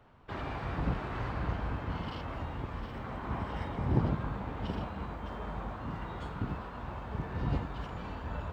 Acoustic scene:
residential area